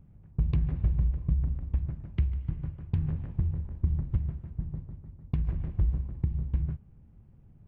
5thBD L∞p-100BPM-MrJkicKZ
Fith Bass Drum L∞p 100BPM - ESCAPE
You incorporate this sample into your project ... Awesome!
If you use the loop you can change it too, or not, but mostly I'm curious and would like to hear how you used this loop.
So send me the link and I'll share it again!
Artistically. #MrJimX 🃏
- Like Being whipping up a crispy sound sample pack, coated with the delicious hot sauce and emotional rhythmic Paris inspiration!
Let me serve you this appetizer!
Here you have a taste of it!
MrJkicKZ, Loop, groove, MrJworks, Escape, 4-4, MrJimX, 100bpm, Bass-Drum, works-in-most-major-daws, Drums